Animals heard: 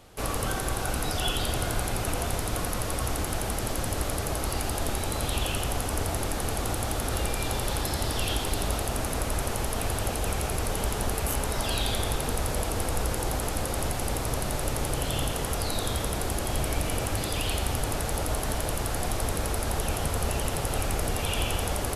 Red-eyed Vireo, Red-winged Blackbird